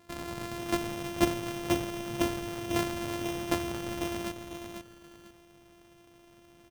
some footsteps recorded with my handy.